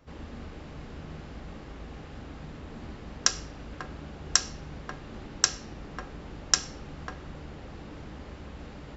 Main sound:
valve